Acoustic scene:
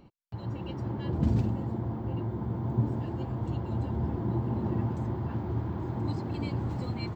car